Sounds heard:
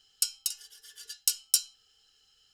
dishes and pots and pans, domestic sounds and home sounds